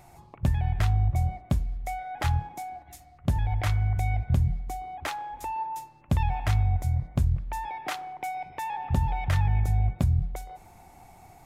A blingy hip hop beat with drums, base and guitar.